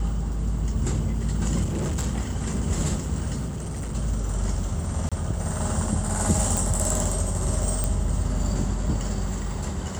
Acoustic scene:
bus